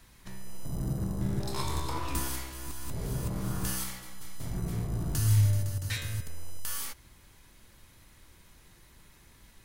PatDrums3NastyIntro
Drumloops and Noise Candy. For the Nose